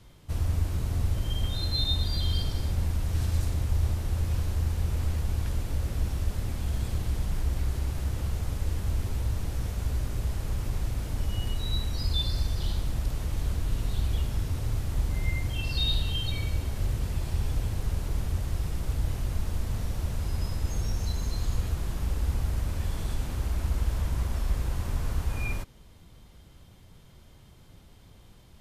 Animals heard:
Hermit Thrush, Red-eyed Vireo